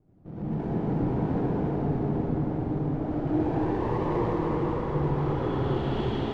echos in a dome
On a hill in Berlin there is a abandoned radar-station of the us-army. on the top of the tower there is a dome with a very special acoustic. you can hear the people playing with this spatial situation.